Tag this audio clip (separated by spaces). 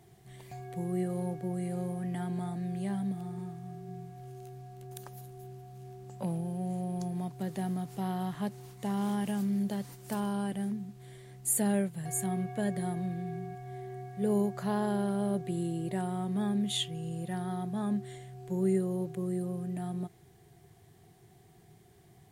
meditation Sanskrit relaxation healing Om mantra